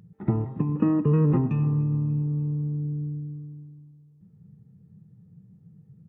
short guitar transitions blues unfinished
Recorded with Epiphone sheraton II pro into a Mixpre 6 via DI box, cleaned up and effects added.
riff, blues, electric, transition, note, resolution, end, tone, atmosphere, guitar